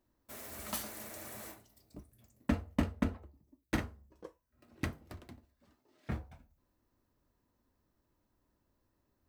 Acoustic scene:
kitchen